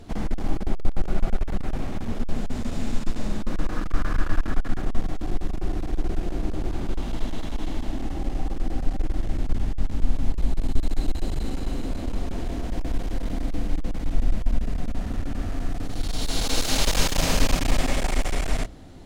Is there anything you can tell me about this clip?
chilly hell
horror-effects, hell